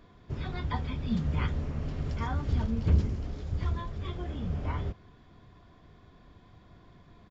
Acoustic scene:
bus